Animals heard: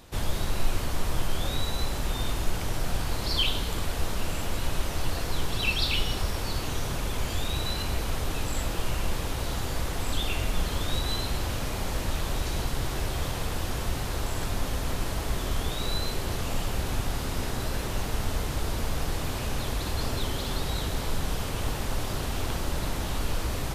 Black-throated Green Warbler, Common Yellowthroat, Eastern Wood pewee, Red-eyed Vireo